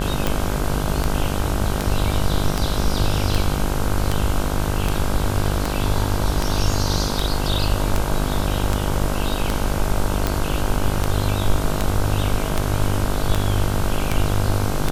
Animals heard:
Blue Jay, Chestnut-sided Warbler, Mourning Warbler, Ovenbird, Red-eyed Vireo